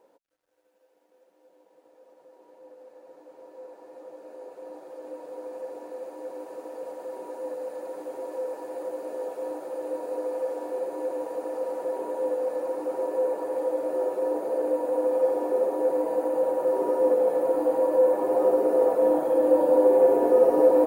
Using the white spray with the harmonics on I drew two squiggly lines across the image horizontally, then flipped the image 90 degrees counter-clockwise, then with a wide dark brush I darkened some areas of the image to make the sound progress for a narrow band continuous noise to a full bandwidth squiggly kind of noise.